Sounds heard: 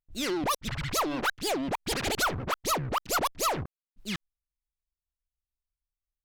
scratching (performance technique), musical instrument, music